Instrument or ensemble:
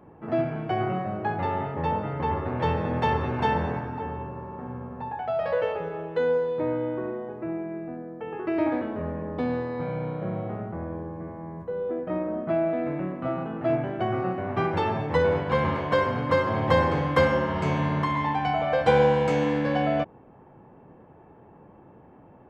solo piano